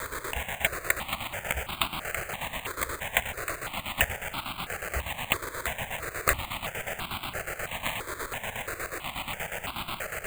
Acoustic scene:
kitchen